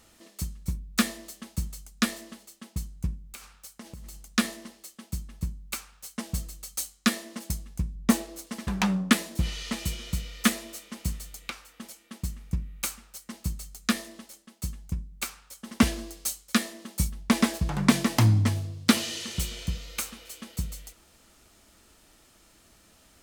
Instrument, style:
drum kit, latin